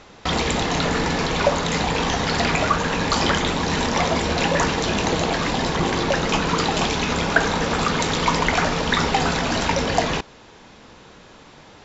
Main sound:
pump